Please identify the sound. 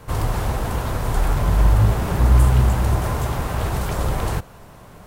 Out on the patio recording with a laptop and USB microphone. I missed the damn beep beep backup noise and the compactor door.
garbage, atmosphere, outdoor, patio, truck, field-recording, trash